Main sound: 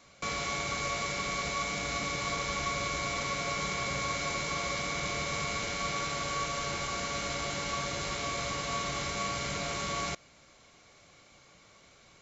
pump